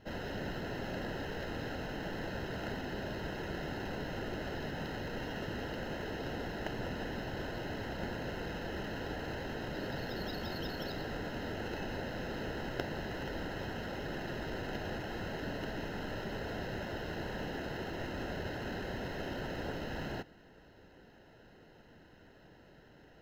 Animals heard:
Hermit Thrush, Yellow-rumped Warbler